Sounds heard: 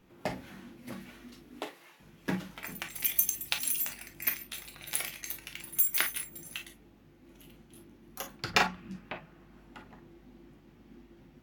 door open close, footsteps, keychain